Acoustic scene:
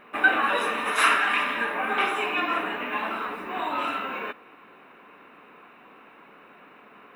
cafe